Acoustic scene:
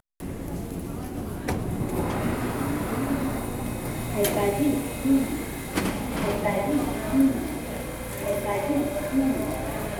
subway station